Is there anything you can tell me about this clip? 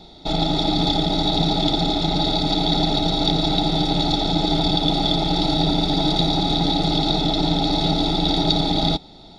Using an automotive stethoscope on an alternator.